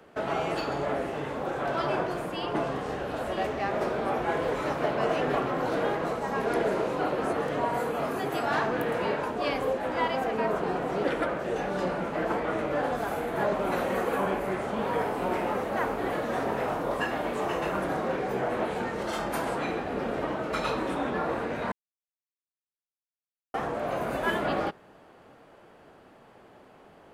Bukarest 2015 Restaurant Terasse mittags MS
A large restaurant terrace in Bukarest, Romania, pedestrian zone, no music, talking, cutlery ...
Air, Ambiance, Open, People, Restaurant, terrace